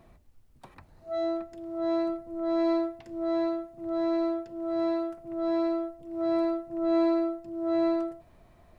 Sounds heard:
organ, keyboard (musical), musical instrument, music